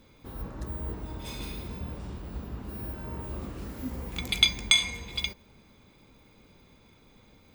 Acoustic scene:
cafe